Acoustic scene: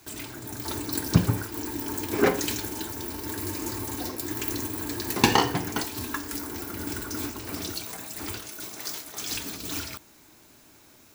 kitchen